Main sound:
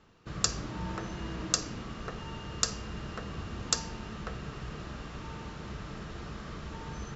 valve